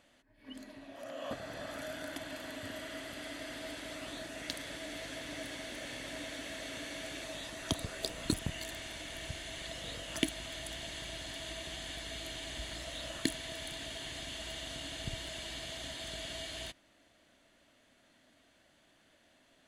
Tinnito - robinet - eau coule - blops - démarrage - C411
Playing with tap, waterpipe and contact microphone.
Zoom F4 + AKG C411
drone, water-pipe